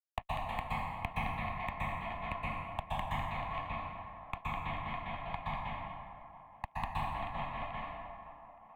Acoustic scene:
kitchen